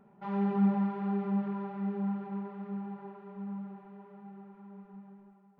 SteamPipe 7 DarkPad E4
This sample is part of the "SteamPipe Multisample 7 DarkPad" sample
pack. It is a multisample to import into your favourite samples. A
beautiful dark ambient pad sound, suitable for ambient music. In the
sample pack there are 16 samples evenly spread across 5 octaves (C1
till C6). The note in the sample name (C, E or G#) does not indicate
the pitch of the sound but the key on my keyboard. he sound was created
with the SteamPipe V3 ensemble from the user library of Reaktor. After that normalising and fades were applied within Cubase SX & Wavelab.
multisample, ambient, pad, reaktor